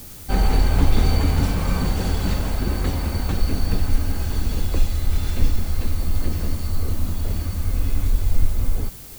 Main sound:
train